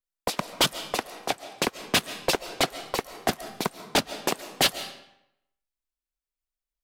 FX Footsteps Stoomtroopers 02
feet, foley, foot, footstep, footsteps, shoe, step, steps, walk, walking